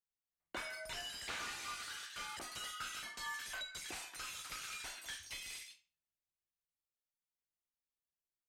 Lasia rikki, ikkunalasi / Glass break, window panes break on the floor, edit
Lasiruutuja rikki lattiaan, lasi. Editoitu.
Paikka/Place: Suomi / Finland / Nummela
Aika/Date: 11.12.1984
Finland, Rikkoutua, Yle, Break, Ikkuna, Suomi, Lasiruutu, Window-pane, Breaking, Soundfx, Yleisradio, Lasi, Tehosteet, Finnish-Broadcasting-Company, Crash, Glass, Rikki, Pane